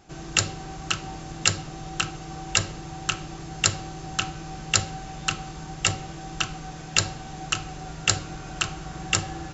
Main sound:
valve